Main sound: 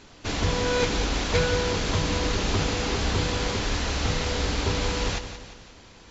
slide rail